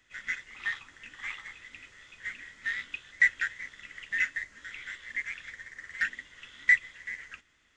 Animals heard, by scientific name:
Boana bischoffi, Dendropsophus nahdereri, Leptodactylus latrans, Scinax perereca, Sphaenorhynchus surdus